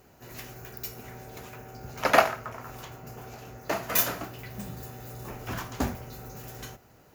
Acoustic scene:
kitchen